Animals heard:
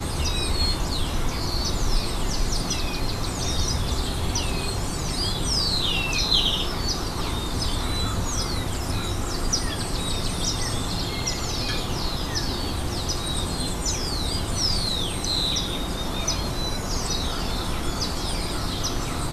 Rufous-collared Sparrow